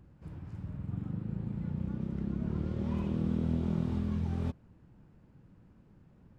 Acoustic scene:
residential area